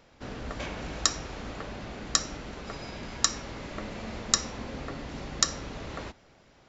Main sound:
valve